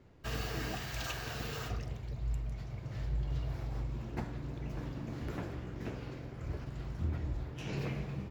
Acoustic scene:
restroom